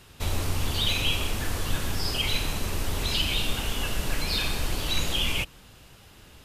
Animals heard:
American Robin, Red-eyed Vireo